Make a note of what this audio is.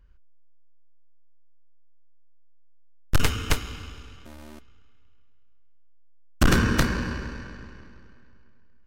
Water pouring with a noise gate, delay, and reverb.